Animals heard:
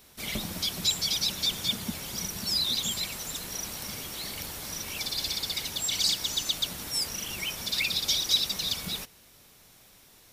Mariqua Sunbird, Scarlet-chested Sunbird, Slate-colored Boubou